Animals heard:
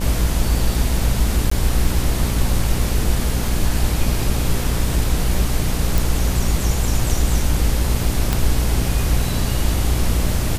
Black-and-white Warbler, Black-throated Green Warbler, Hermit Thrush